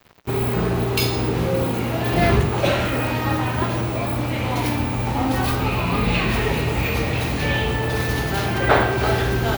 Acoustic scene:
cafe